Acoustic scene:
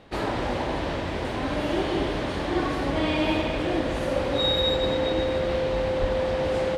subway station